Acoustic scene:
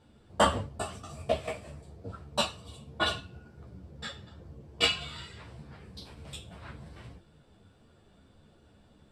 kitchen